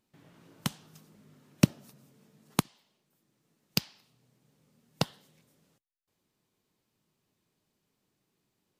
Great Punch
punch great best
best, punch, great